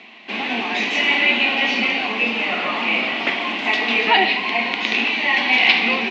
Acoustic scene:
cafe